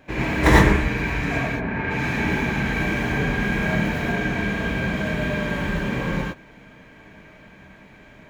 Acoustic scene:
subway